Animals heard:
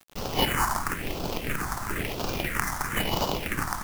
Iiwi